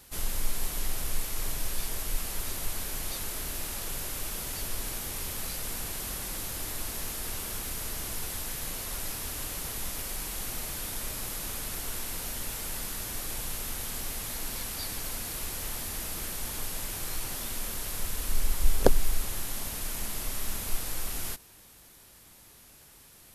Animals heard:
Hawaii Amakihi